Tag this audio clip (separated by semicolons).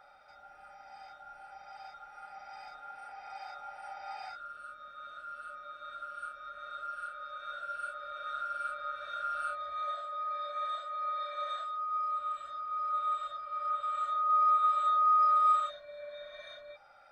CHIMES; DISTORTED; EVIL; HORROR; NIGHTMARE; SUSPENSE; TERROR